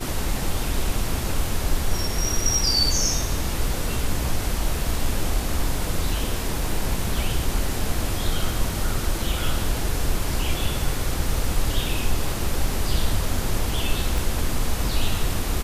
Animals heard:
American Crow, Black-throated Green Warbler, Red-eyed Vireo